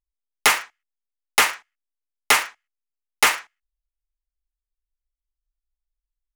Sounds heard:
clapping, hands